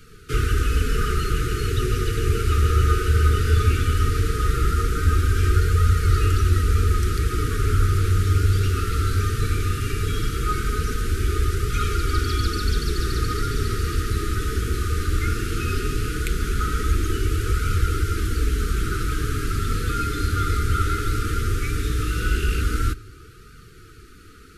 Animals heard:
Canada Goose, Northern Flicker, Red-winged Blackbird, Swamp Sparrow, Wood Thrush